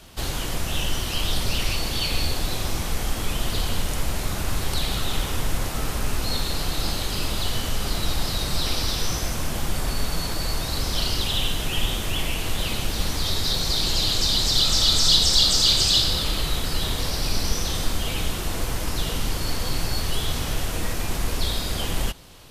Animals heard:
Black-throated Blue Warbler, Black-throated Green Warbler, Mourning Warbler, Ovenbird, Red-eyed Vireo, Scarlet Tanager